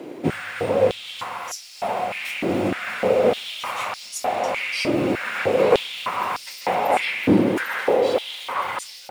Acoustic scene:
subway